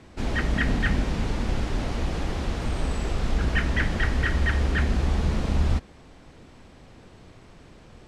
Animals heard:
American Robin